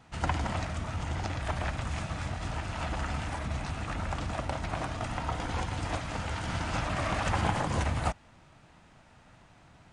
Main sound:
car